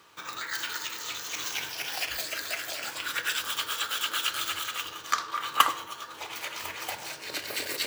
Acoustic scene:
restroom